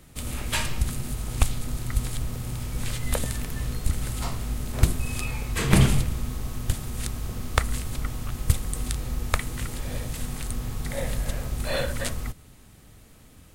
paws on carpet
simulated dog-paws padding
padding, simulated